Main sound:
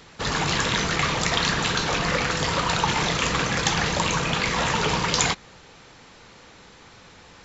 pump